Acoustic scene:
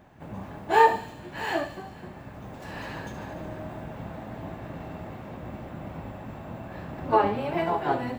elevator